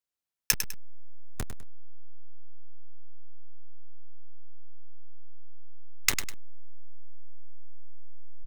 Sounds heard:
fire